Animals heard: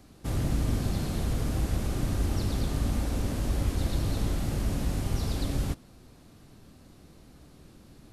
American Goldfinch